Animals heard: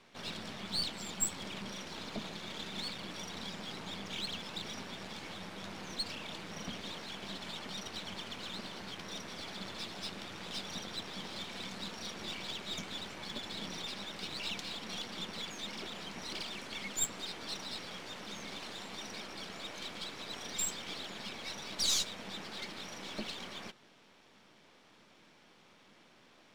Superb Starling